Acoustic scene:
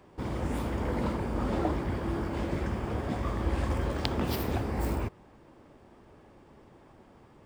residential area